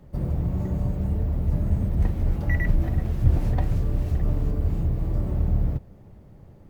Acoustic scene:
car